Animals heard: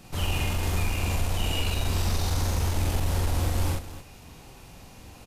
American Robin, Black-throated Blue Warbler, Blackburnian Warbler